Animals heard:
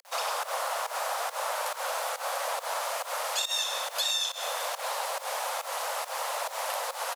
Blue Jay, unidentified bird